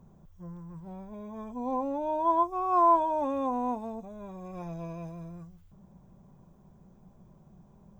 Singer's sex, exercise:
male, scales